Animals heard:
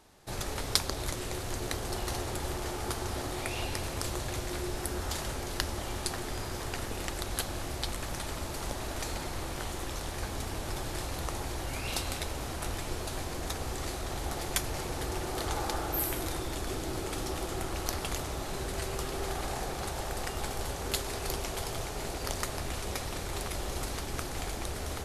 Great Crested Flycatcher